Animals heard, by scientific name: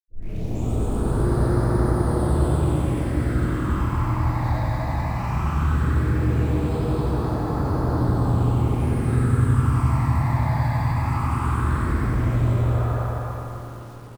Microcentrum rhombifolium